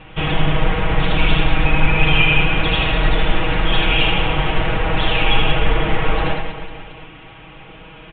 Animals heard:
Red-eyed Vireo, Tufted Titmouse